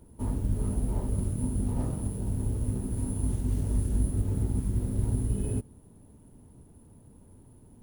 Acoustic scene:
elevator